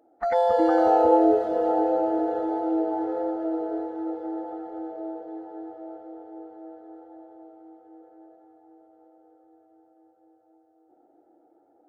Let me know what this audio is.
Start Sounds | Free Sound Effects